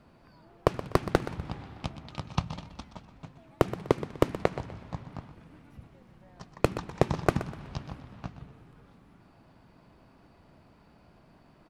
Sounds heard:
fireworks, explosion